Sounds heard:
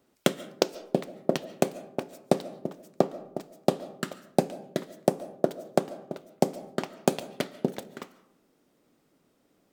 run